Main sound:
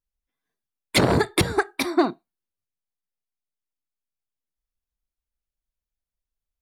cough